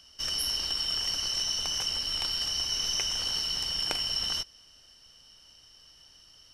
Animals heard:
White-eared Ground-Sparrow